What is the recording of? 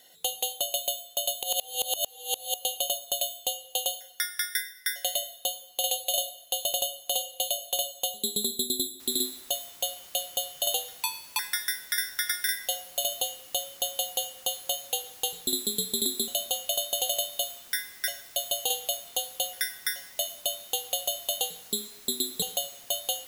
Algorithmic phase modulated mallets.